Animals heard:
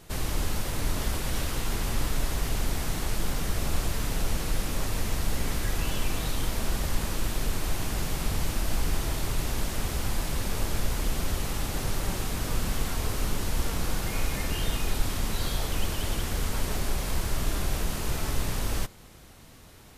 Purple Finch, Swainson's Thrush